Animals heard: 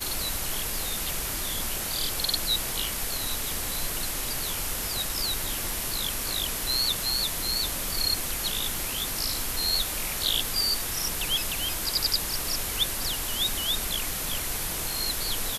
Eurasian Skylark